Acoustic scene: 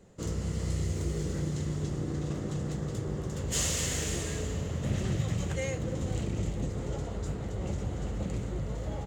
bus